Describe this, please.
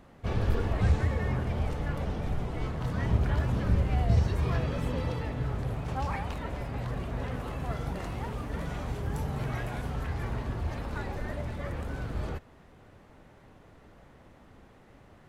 local passersby were recorded with rode stereo condenser
festival, grand, michigan, rapids